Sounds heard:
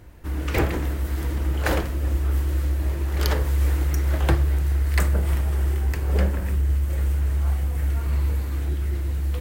window open close